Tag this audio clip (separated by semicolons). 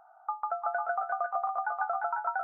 effect; phone